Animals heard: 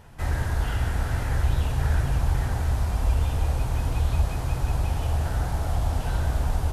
American Crow